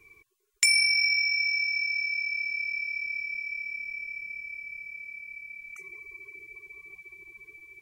two singing bowl mix